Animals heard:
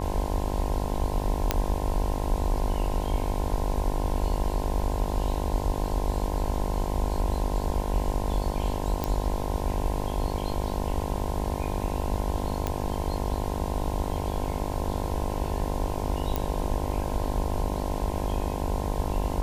Black-capped Chickadee, Red-eyed Vireo